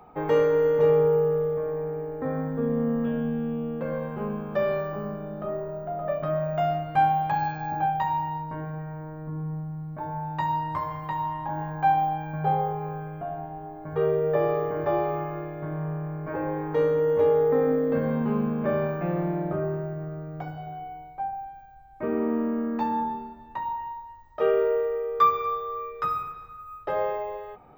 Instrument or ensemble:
solo piano